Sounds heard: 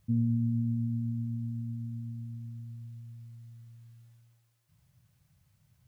bowed string instrument, musical instrument, music